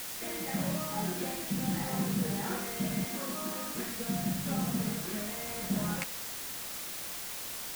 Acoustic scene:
cafe